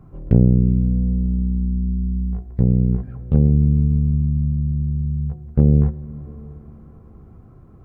Dark loops 051 bass dry version 1 80 bpm
80, 80bpm, bass, bpm, dark, loop, loops, piano